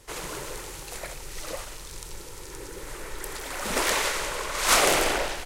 20080808.wawes.pebbles.closeup
Closest take of soft waves splashing on the pebbles of a beach in Gaspé Bay, Quebec Canada. I could not place the mics closer (without being reached by the waves), the detail of pebbles moving can be heard. Recorded with two Shure WL183 capsules into a Fel preamp and Edirol R09 recorder
beach, field-recording, nature, splashing, water, wave